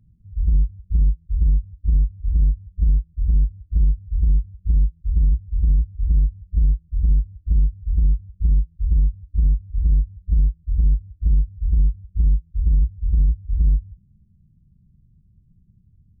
Most common sound we hear from outside the club.